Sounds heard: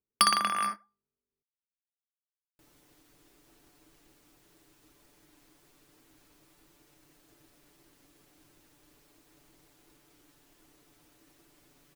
glass